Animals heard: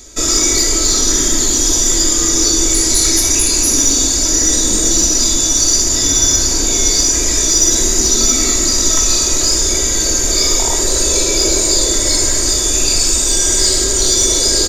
Bartlett's Tinamou, Buckley's Forest-Falcon, Hauxwell's Thrush